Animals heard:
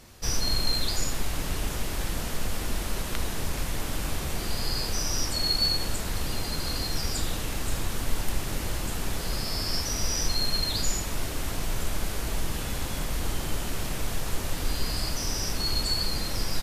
Black-capped Chickadee, Black-throated Green Warbler, Yellow-rumped Warbler